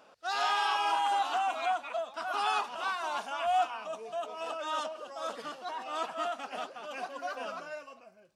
Laughter cues recorded with the male members of the cast of the play "Charley's Aunt", July 2019.